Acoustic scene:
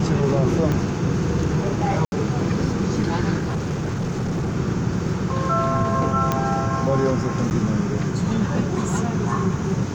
subway